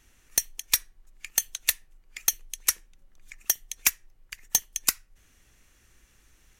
The sound of a Zippo lighter .Only the sound of opening and closing. Very clear and a little fast.